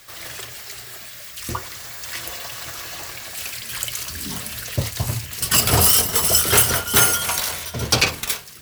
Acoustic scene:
kitchen